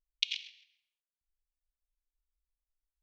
This sample was created in Ableton Live 7 using xoxos excellent percussion synthesis plug-in Snare. For this sample the sound filtered using a bandpass filter set to high frequencies and added a touch of echo. At these filter frequencies, the sound most closely resembles a finger snap.